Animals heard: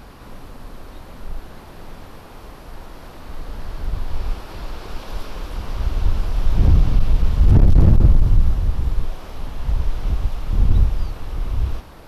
Hawaii Amakihi